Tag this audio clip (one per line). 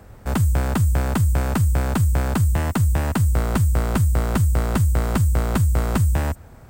beat
hard
hardtrance
trance